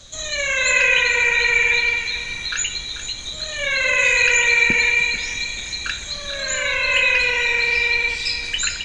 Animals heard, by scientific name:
Leptodactylus podicipinus, Physalaemus albonotatus